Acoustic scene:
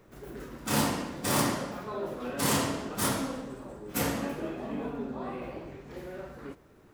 crowded indoor